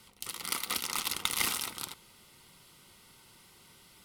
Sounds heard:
crackle